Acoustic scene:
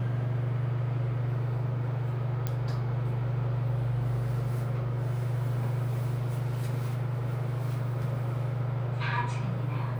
elevator